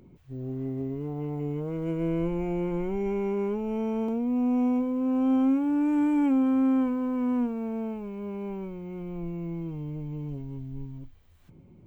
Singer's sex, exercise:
male, scales